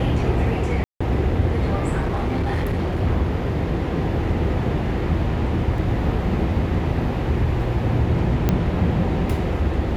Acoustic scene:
subway